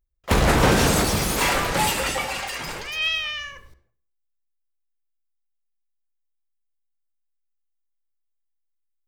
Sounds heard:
cat, domestic animals and pets, animal